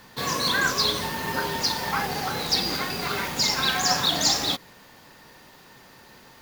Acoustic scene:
park